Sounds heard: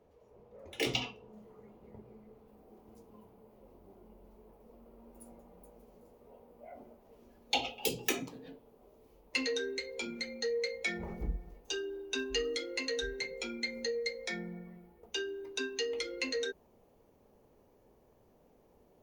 bell ringing, wardrobe drawer open close